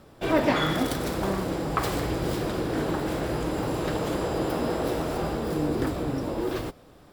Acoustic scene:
subway station